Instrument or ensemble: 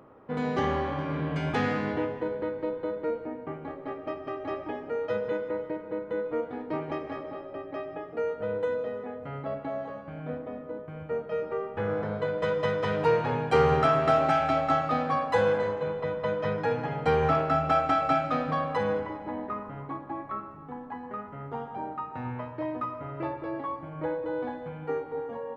solo piano